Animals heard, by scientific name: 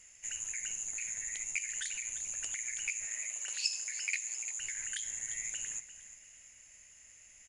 Dendropsophus minutus, Leptodactylus podicipinus, Physalaemus albonotatus, Pithecopus azureus